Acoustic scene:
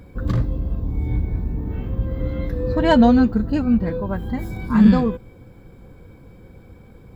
car